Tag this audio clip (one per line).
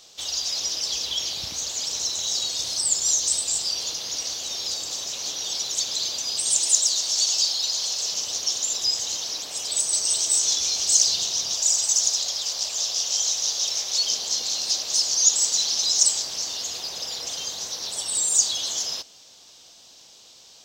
birdsong
bird
nature
birds
forest
ambient
spring
field-recording
many